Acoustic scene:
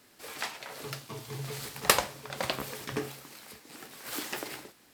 elevator